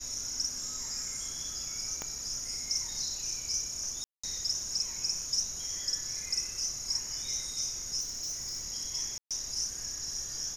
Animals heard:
Barred Forest-Falcon, Bluish-fronted Jacamar, Cinereous Tinamou, Fasciated Antshrike, Hauxwell's Thrush, Piratic Flycatcher, Undulated Tinamou, unidentified bird